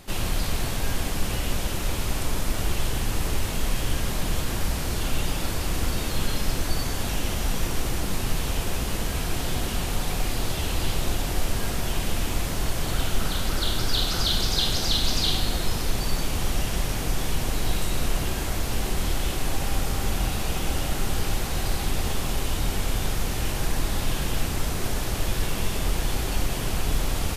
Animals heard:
Ovenbird, Winter Wren